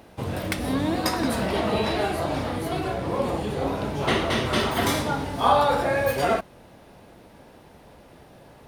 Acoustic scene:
restaurant